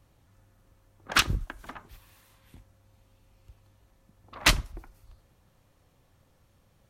hit paper
hit, paper, percussive